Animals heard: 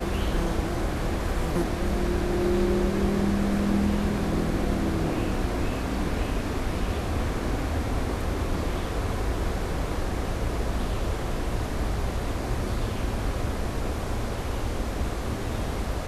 Great Crested Flycatcher